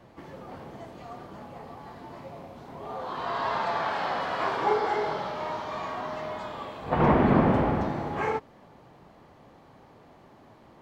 NEW YEAR 2012
January 1, 2012. Recorded with ZOOM H2 on my apartment roof during the New Year's fireworks display at Taipei 101 building. Explosions, crowds cheering, a dog barking, a scooter making a getaway.